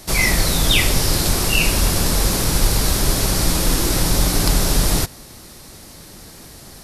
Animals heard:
Streaked Saltator